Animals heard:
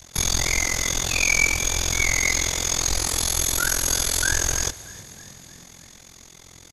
Dull-capped Attila, White-necked Thrush